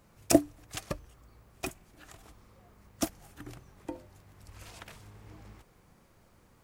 chopping fire wood with axe